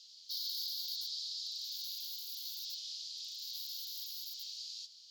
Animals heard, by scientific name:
Myopsalta mackinlayi